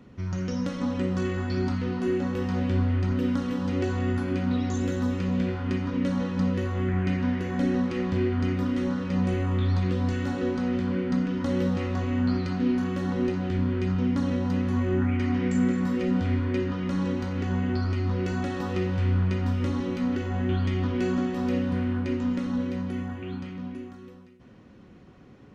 A soft F# suspended (4) arpeggio ideal for lounge, ambient or similar kinds of music or special moments in films.
The arpeggio was played by me, but the sound is actually a preset from the Kurzweil SP4-7 with slight modifications.
Recorded with Sony Sound Forge Audio 10 using the Focusrite Scarlett 2i2.
Loop it as you need/want.